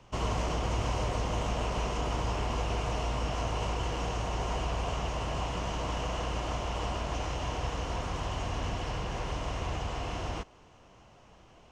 RailStation SmallDieselLocomotiveGoAway--
recording of small maneuver diesel locomotive go away from rec position